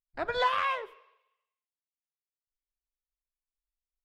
Funny Cheering Shout (5)
A funny cheery sound of a creature that had success / was rescued
Cartoon, Cheering, Exclamation, Funny, Happy, Human, Rescued, Shout, silly, Yeah, Yippie